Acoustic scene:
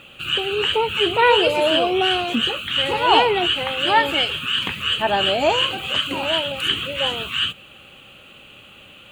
park